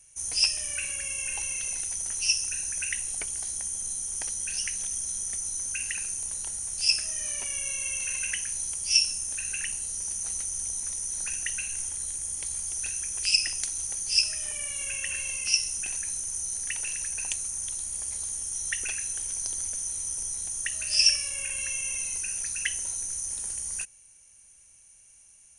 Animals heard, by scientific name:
Dendropsophus minutus, Leptodactylus podicipinus, Physalaemus albonotatus